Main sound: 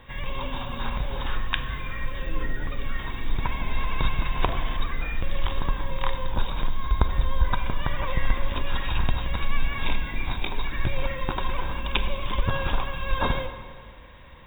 mosquito